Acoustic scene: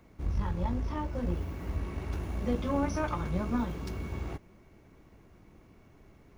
subway